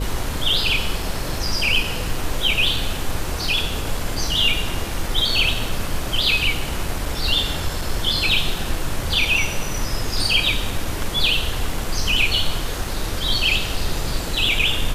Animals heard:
Black-throated Green Warbler, Ovenbird, Red-eyed Vireo